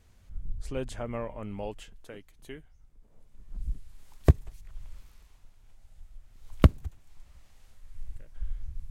180081 Sledge Hammer on Mulch 02
A sledge hammer slamming the ground
field-recording, fx, noise, Sledge-Hammer